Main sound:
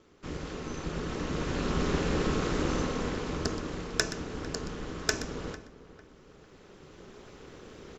valve